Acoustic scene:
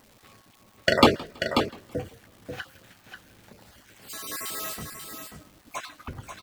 kitchen